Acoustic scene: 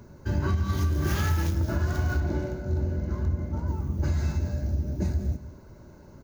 car